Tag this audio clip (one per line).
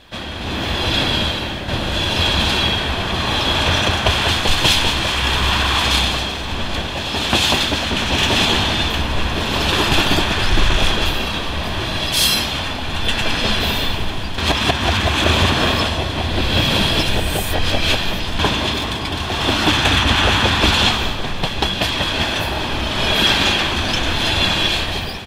Fast
Freight
Pass
Red
Train